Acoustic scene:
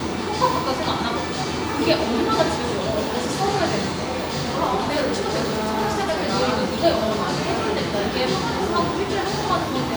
cafe